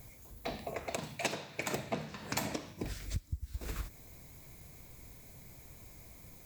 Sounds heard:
door open close